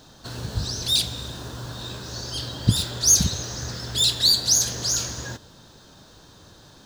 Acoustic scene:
park